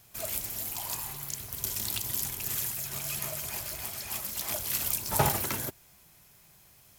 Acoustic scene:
kitchen